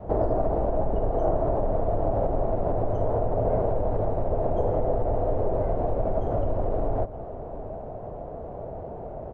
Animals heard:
Red-breasted Nuthatch, Rose-breasted Grosbeak